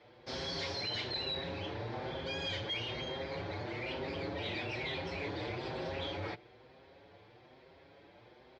Recorded at the Dallas Zoo inside the Bird Landing aviary. Birds include Hawk-headed Parrot, Scissor-billed Starling, Cockatiel, Blue-bellied Roller and Guira Cuckoo. There is some close-up noise from construction, but it is mostly at the beginning of the recording.